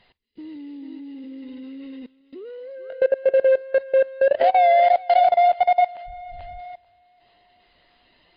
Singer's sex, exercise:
female, long tones